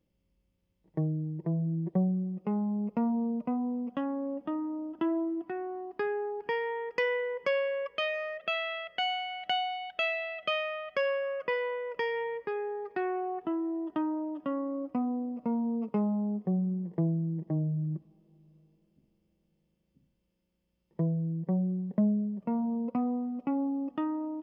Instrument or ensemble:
electric guitar